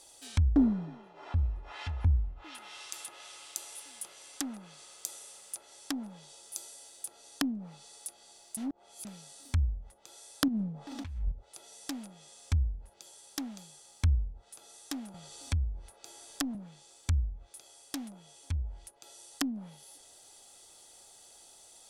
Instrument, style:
drum kit, jazz